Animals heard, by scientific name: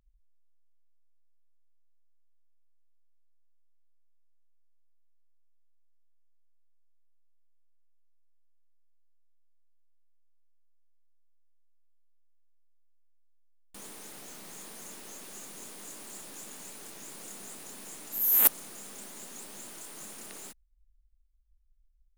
Poecilimon pseudornatus